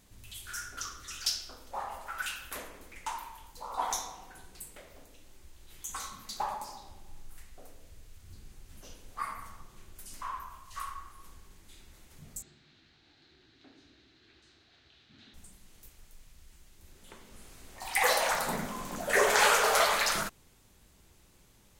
Walking In A Flooded Mine
A stereo field-recording of wading into a partially flooded mine.Sony PCM-M10